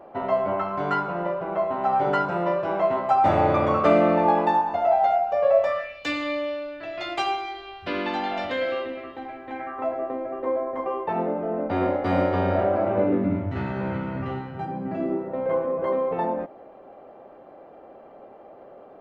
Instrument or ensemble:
solo piano